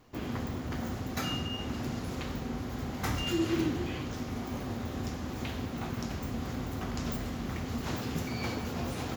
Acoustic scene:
subway station